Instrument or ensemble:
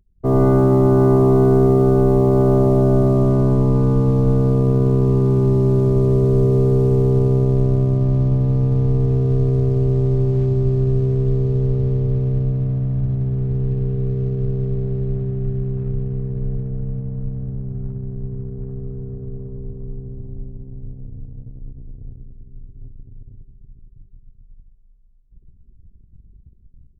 grand piano